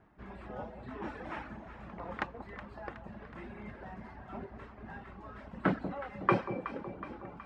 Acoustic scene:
restaurant